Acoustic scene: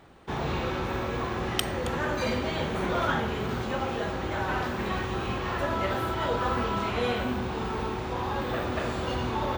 restaurant